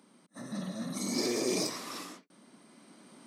A powerful low pitched voice sound effect useful for large creatures, such as orcs, to make your game a more immersive experience. The sound is great for attacking, idling, dying, screaming brutes, who are standing in your way of justice.
fantasy, gamedeveloping, gaming, arcade, indiedev, sfx, indiegamedev, Orc, Voices, Talk, games, vocal, low-pitch, RPG, monster, deep, brute, male, videogame, game, Speak, voice, gamedev, videogames, troll